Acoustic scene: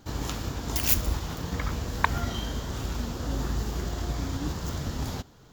park